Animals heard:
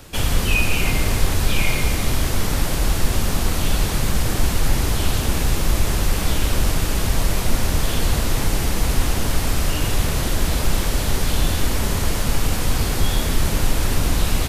American Robin, Blue-headed Vireo, Ovenbird